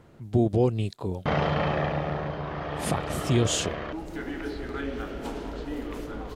I made this sample using several other sounds, but it is not really a mix, in the sense that sounds replace each other (do not play at the same time). I guess the technique could be named collage or something similar, an attempt at making rhythm from disparate noises. First you hear a copter, which is interrupted a few times by my voice saying words, then enters the sound of a ceremony in a catholic church, clapping hands, a short excerpt from musical instruments, dripping of water, a whistle, and...
experimental, rhythm, collage, voice